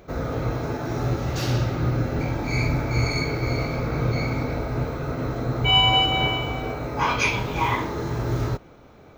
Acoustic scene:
elevator